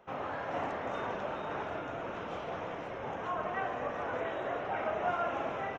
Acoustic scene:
subway station